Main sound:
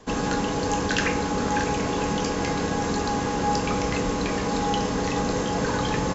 pump